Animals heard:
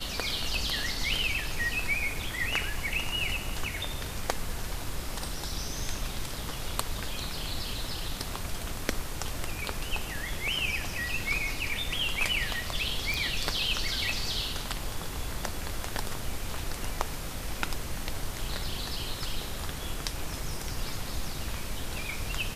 Black-throated Blue Warbler, Chestnut-sided Warbler, Mourning Warbler, Ovenbird, Rose-breasted Grosbeak